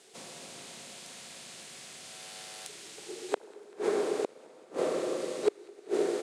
0001 Spring Hit
I opened my Fostex 3180 spring reverb and hit the springs.
Useful for that dub track of yours.
Fostex, Reverb, Spring, Analog, 3180